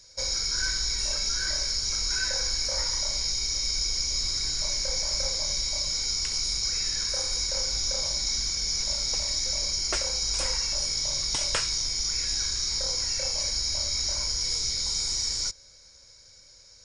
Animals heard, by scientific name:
Boana lundii, Physalaemus marmoratus